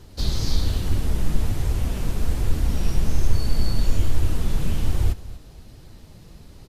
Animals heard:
Black-throated Green Warbler, Ovenbird